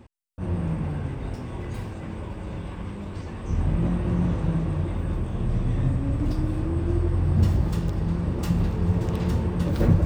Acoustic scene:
bus